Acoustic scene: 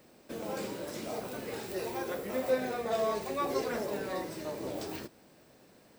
crowded indoor